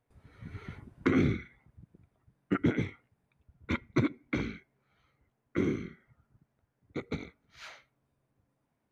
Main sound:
throat clearing